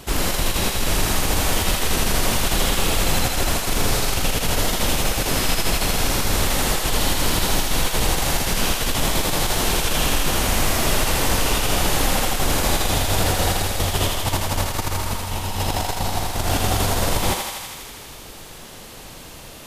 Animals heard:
Black-throated Green Warbler, Red-eyed Vireo